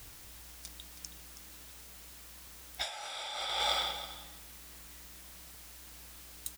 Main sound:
sigh